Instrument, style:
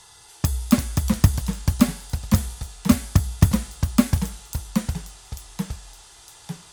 drum kit, rock